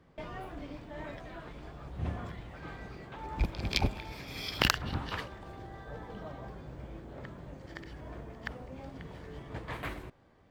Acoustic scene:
crowded indoor